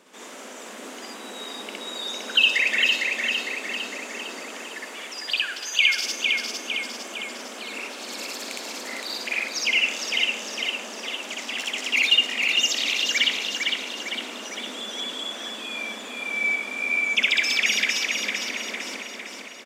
20160414 nightingale.windy.01
Nightingale singing in foreground, background with murmur of wind + stream + other birds calling. Audiotechnica BP4025 inside blimp, Shure FP24 preamp, PCM-M10 recorder. Recorded near La Macera (Valencia de Alcantara, Caceres, Spain)
field-recording, nature, birds, wind, spring, nightingale